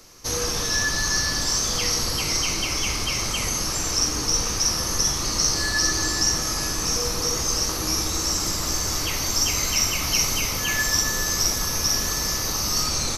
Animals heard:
Black-throated Antbird, Chestnut-winged Foliage-gleaner, Cinereous Tinamou, Gray-fronted Dove, Hauxwell's Thrush, Undulated Tinamou, White-winged Becard, unidentified bird